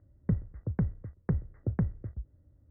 120 bpm loop